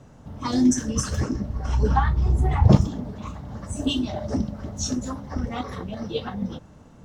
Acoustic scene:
bus